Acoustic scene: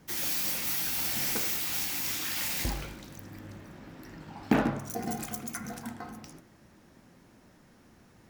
restroom